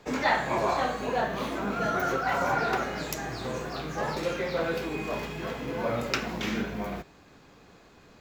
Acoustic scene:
crowded indoor